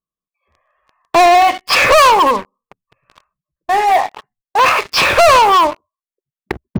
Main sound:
sneeze